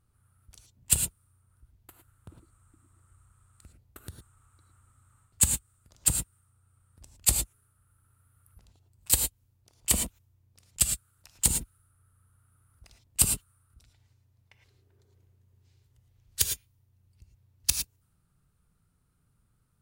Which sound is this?
lighter burn gas flintstone flint